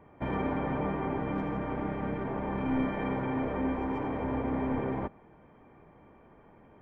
strangeportals90bmp
Vibrant pad and drones mixed in this ambient texture.Ambient texture. 90 bpm 4/4. Duration: 5 bars.
ambient, drone, synth, envirement, pad, textures